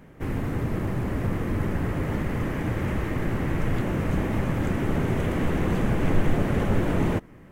Wind blowing through trees in my woods.
tree, blow, wind